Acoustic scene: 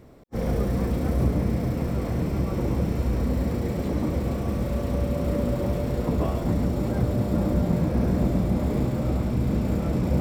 subway